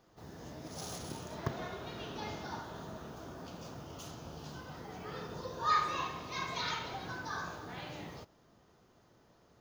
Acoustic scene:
residential area